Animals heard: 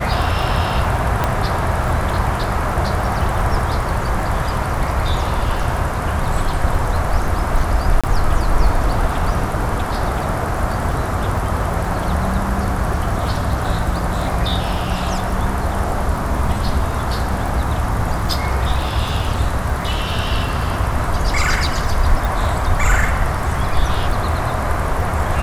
American Goldfinch, American Robin, Common Grackle, Red-bellied Woodpecker, Red-winged Blackbird, unidentified bird